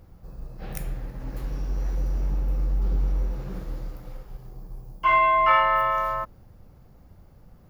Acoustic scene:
elevator